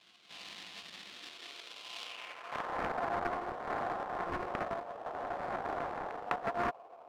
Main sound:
mosquito